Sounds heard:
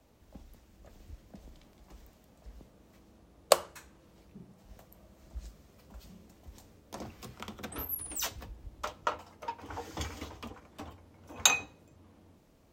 cutlery dishes, footsteps, light switch